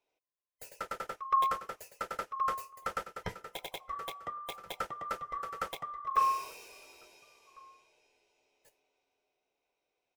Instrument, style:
drum kit, hiphop